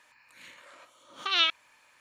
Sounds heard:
breathing, respiratory sounds